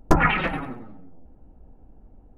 layered, filtered, timestretched, percussion.